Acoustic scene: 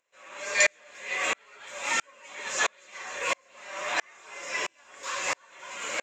crowded indoor